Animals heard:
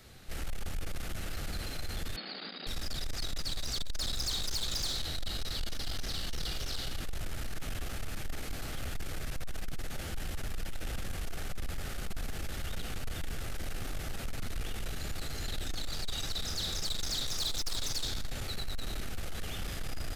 Black-throated Green Warbler, Blackburnian Warbler, Ovenbird, Red-eyed Vireo, Winter Wren